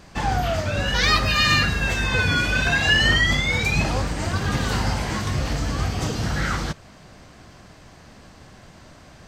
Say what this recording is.
carrousel atraccio carrer sant adria ,sant andreu
carrousel a la festa major de sant andreu del palomar